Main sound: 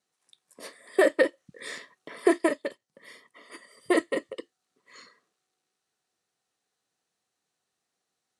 laughter